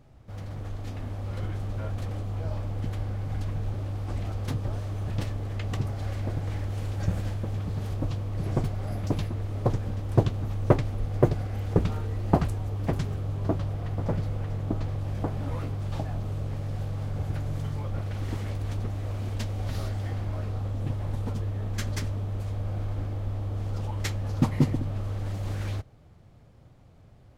pendolino train - int - start - pendolino-juna sisa- lahto
I do it only if asked.
announcement-tone, car, drive, driving, engine, field-recording, int, motor, pendolino, start, train, vehicle